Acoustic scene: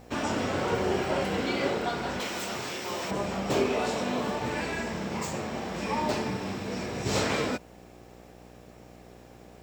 cafe